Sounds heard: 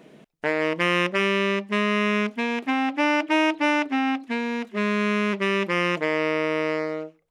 wind instrument and woodwind instrument, musical instrument, music